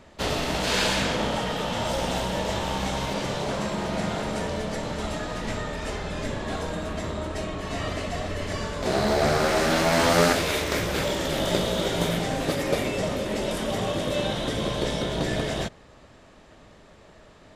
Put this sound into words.
Sound from Douz street